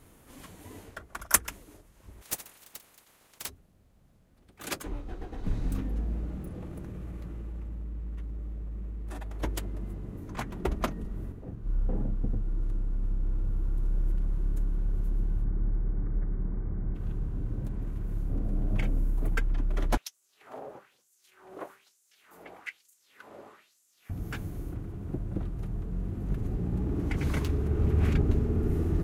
Geo Prizm interior takeoff and drive around 2
Geo Prizm - seatbelt click - keys turning - startup - back up - drive away - bumpy roads - keys rattling - thumping sounds
accelerating, binaural, car, car-engine, crappy, drive, engine, geo, inside, interior, nasty, old, rough, rugged, run-down, sound, startup